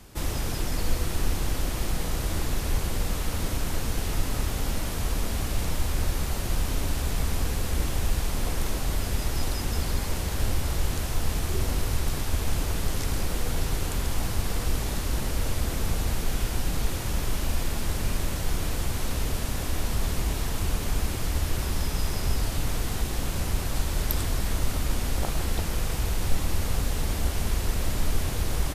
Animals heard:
Red-breasted Nuthatch, Yellow-rumped Warbler